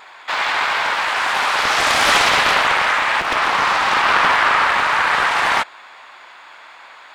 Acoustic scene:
street